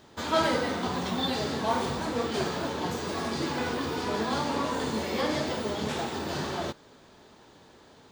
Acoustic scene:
cafe